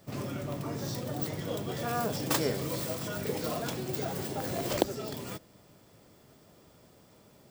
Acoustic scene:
crowded indoor